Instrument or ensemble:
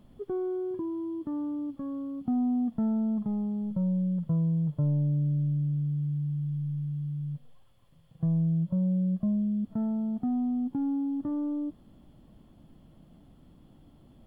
electric guitar